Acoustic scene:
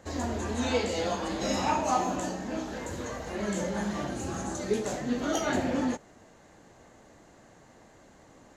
restaurant